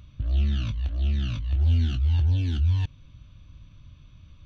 neuro bass
Created with ableton operator synth and some resampling.
neuro, neurobass, dubstep